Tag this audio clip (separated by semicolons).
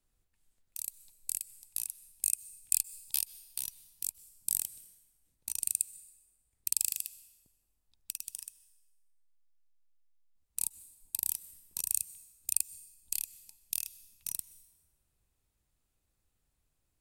Panska; screwdriver; CZ; Pansk; Czech